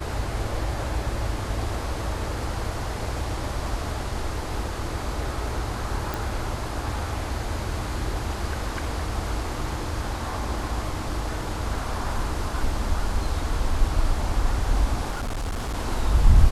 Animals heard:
unidentified bird